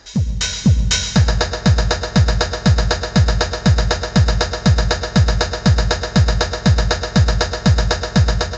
I made a drumloop out of three 909 samples in Ableton and EQ'd it a bit.
Meant to be sliced into +- 8 parts for sampling.
techno, 909, beat, dance, drum-loop, loop, drum